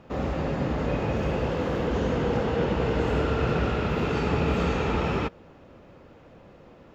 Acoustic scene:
subway station